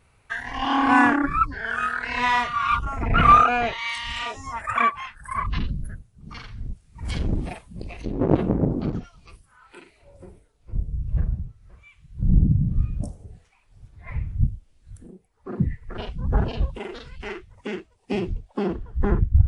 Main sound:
shout